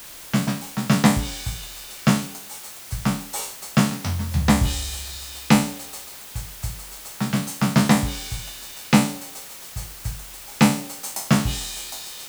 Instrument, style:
drum kit, rock